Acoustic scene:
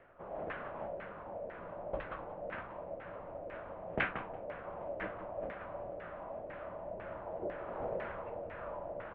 kitchen